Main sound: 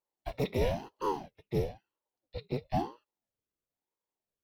throat clearing